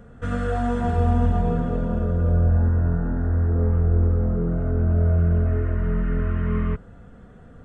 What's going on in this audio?
relaxation music #42
Relaxation Music for multiple purposes created by using a synthesizer and recorded with Magix studio.
relaxing, meditation, relaxation, meditative